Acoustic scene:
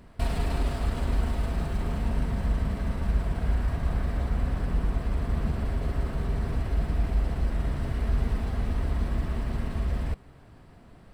car